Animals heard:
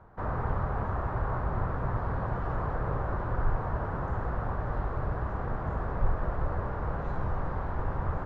Northern Cardinal